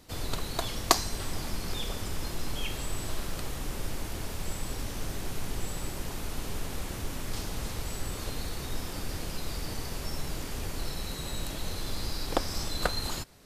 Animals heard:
Black-throated Green Warbler, Golden-crowned Kinglet, Winter Wren